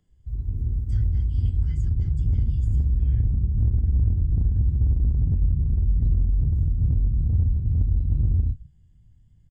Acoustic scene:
car